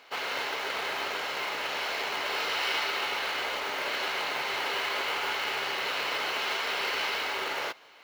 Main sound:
fan